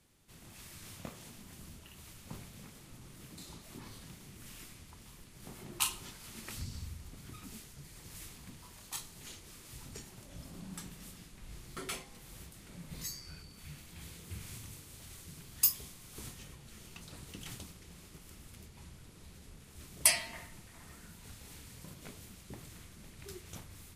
Albergue Municipal de Portomarín, 5:45AM
31/7/2011 - Second day
Peregrinos waking up and preparing silently before starting another walking day. This is another quite typical sound of Camino de Santiago. People is waking up quite early (while you still try to sleep) and making all kind of soft noises with plastic bags, zips...
This recording was made with a Zoom H4n.